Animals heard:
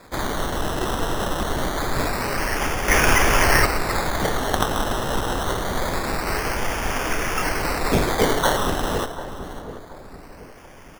Yellow-whiskered Greenbul